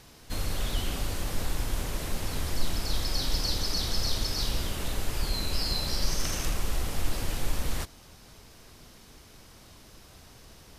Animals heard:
Black-throated Blue Warbler, Ovenbird